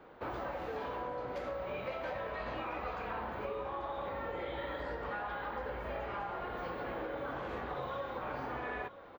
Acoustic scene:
cafe